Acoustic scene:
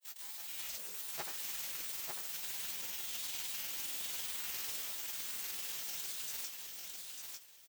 restroom